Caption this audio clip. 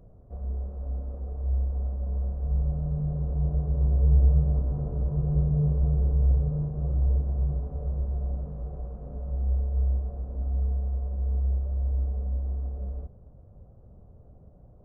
Horror scary ghost low-mid
drone, horror, Mood, soundscape, tone